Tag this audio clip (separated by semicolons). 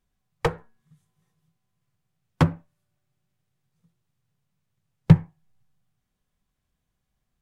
doors; horror; house